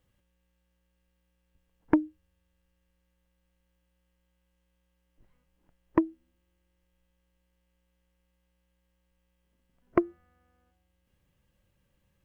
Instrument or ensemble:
electric guitar